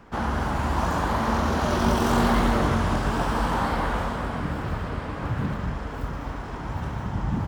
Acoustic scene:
street